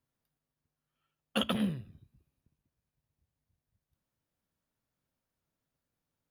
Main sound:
throat clearing